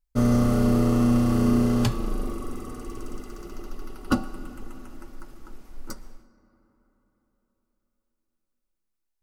Garbage disposal being turned on then turned off.